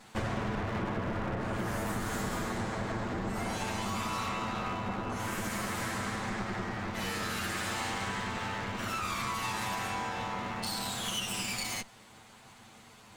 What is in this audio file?
Dramatic piano
This piano hit is of the more dramatic hits. Perfect for cliffhangers in theatres / cinemas / video games where you or the character experience a tremendous shock of a huge magnitude. It is recorded in FL Studio 7 with the help of Nexus expansion TotalPiano.